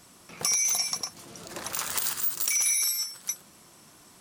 Polozeni retezu
Putting steel chain on concrete floor
floor, steel, chain, metal